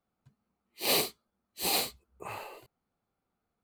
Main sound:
sniff